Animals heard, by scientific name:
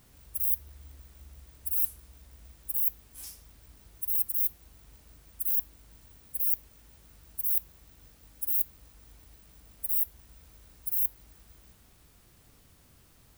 Ephippiger ephippiger